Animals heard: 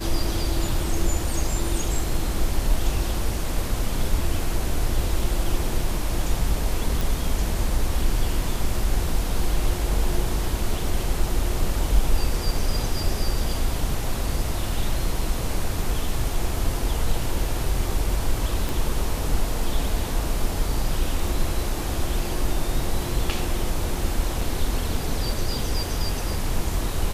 Blackburnian Warbler, Eastern Wood pewee, Ovenbird, Yellow-rumped Warbler